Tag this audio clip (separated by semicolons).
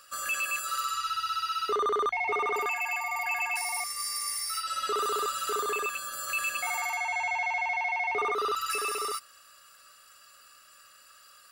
ringing; telethon